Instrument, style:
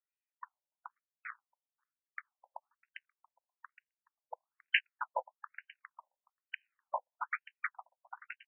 drum kit, rock